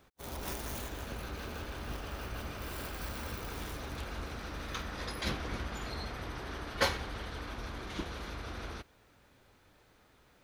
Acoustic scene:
residential area